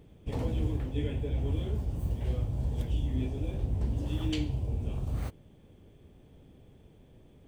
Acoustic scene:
crowded indoor